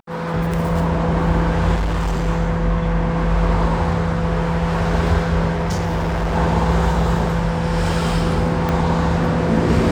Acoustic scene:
bus